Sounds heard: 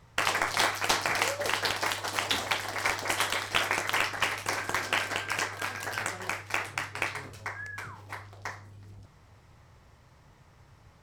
cheering, human group actions